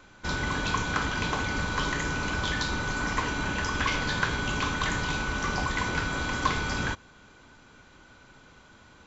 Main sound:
pump